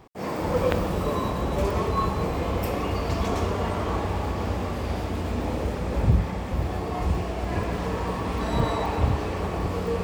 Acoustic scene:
subway station